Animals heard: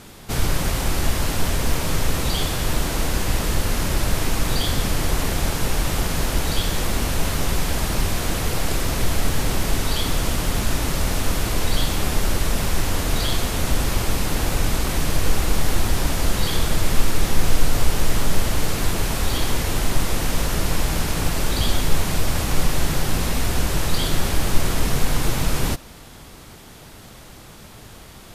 Yellow-bellied Flycatcher